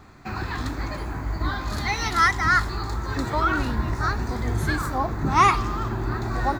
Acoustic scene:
park